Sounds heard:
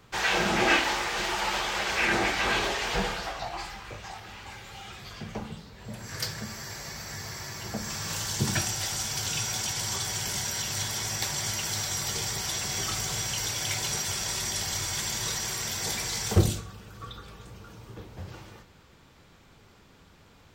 running water, toilet flushing